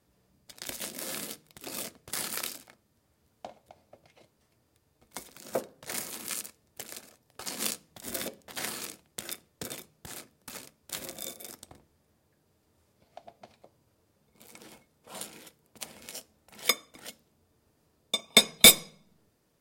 buttering toast
Putting one piece of toast on a plate then buttering it, then taking another piece of toast out of the toaster and buttering it, then putting the knife down on the plate.
butter, cook, food, kitchen, knife, plate, toast